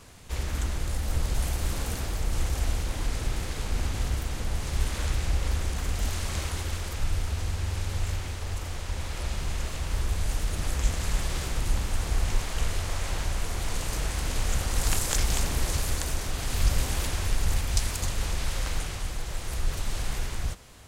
And this was a really windy day at the shore of Loch Tay in Highland Perthshire. I put some small microphones in a Rycote windshield and hung them in a bush to record the waves and the wind with a Sony HiMD MiniDisc Recorder MZ-NH 1 in the PCM mode.